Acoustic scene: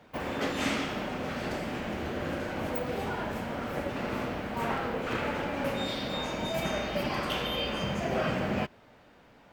subway station